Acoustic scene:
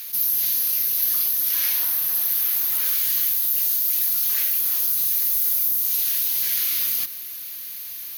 restroom